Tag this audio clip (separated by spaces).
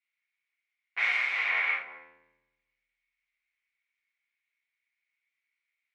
overdrive gabber hard saw-wave kick-drum percussion bass-drum hardstyle distortion f-sharp drum oneshot kick overdriven distorted bass saw hardcore kickdrum